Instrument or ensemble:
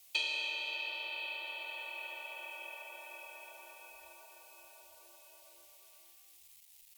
suspended cymbal